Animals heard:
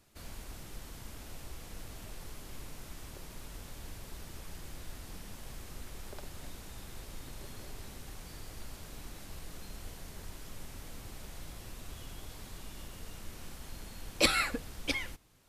Black-throated Green Warbler, Purple Finch, Winter Wren